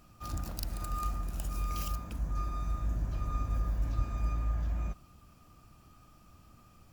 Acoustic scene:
residential area